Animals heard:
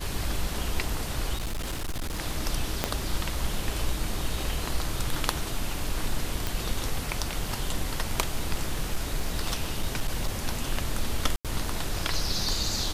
Chestnut-sided Warbler